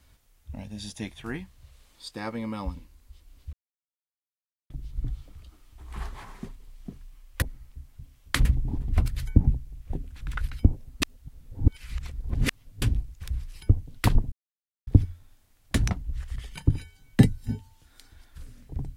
melon-stab-take3
Sounds of a knife stabbing a melon that creates the audio fx of a person being stabbed or attacked with a knife.
foley, knives, sound-effect, stab, stabbing, studio-foley